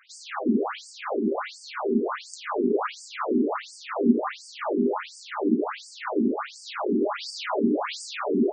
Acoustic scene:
subway station